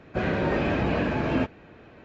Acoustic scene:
subway station